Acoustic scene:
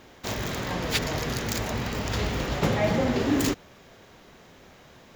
subway station